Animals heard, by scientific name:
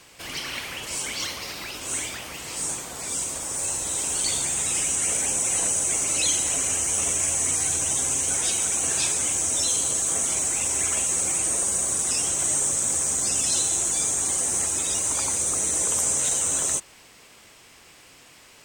Aleeta curvicosta